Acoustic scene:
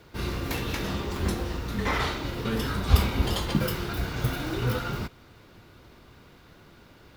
restaurant